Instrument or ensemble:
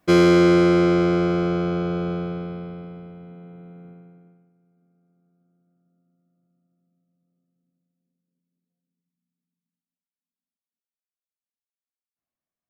harpsichord